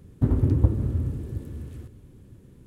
Distant boom from a large thunderstorm system covering the Yangtze River Plain.
ambience, ambient, atmos, atmosphere, background